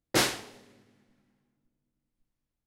Individual percussive hits recorded live from my Tama Drum Kit